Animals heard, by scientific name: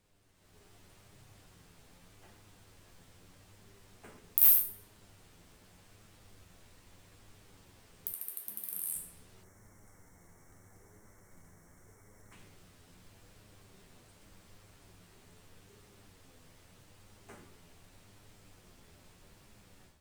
Isophya modesta